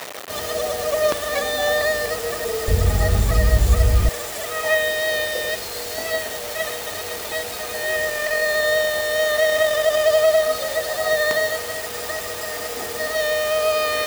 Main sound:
mosquito